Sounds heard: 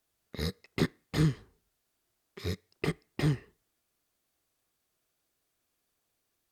cough, respiratory sounds